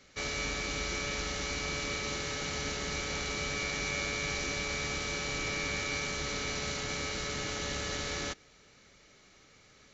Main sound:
pump